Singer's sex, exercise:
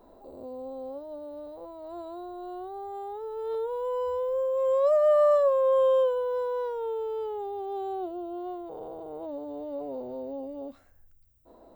female, scales